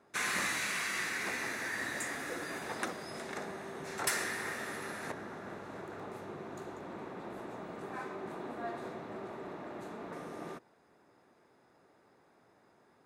Paris Commuter Train, outside and inside 2
City of Paris, Commuter Train, from outside and inside (no. 2)